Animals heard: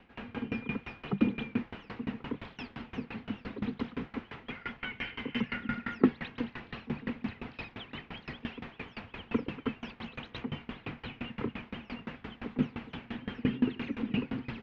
Rattling Cisticola